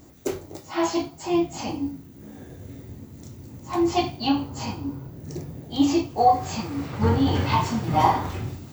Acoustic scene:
elevator